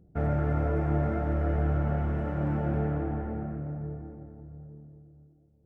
Build and Descend (BBC symphony)
Enjoy. Just a nice orchestra thing.
Made with the LABS BBC symphony pack.
Not a recording of the live orchestra
acoustic, bowing, cinematic, classic, contrabass, double, ensemble, orchestra, orchestral, strings